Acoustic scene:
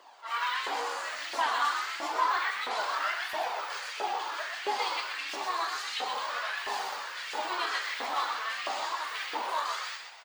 cafe